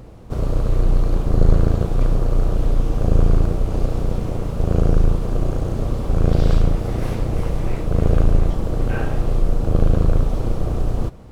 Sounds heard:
purr, cat, domestic animals and pets, animal